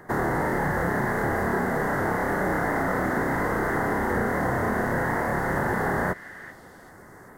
Composite noise pattern including pdf raw data.